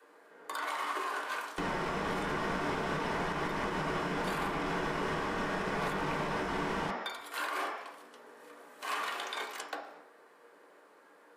breaking up, scooping, and dropping lots of ice in a big ice machine
Recorded at a coffee shop in Louisville, CO with an iPhone 5 (as a voice memo), edited in Audacity